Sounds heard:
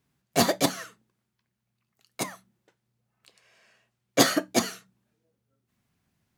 cough, respiratory sounds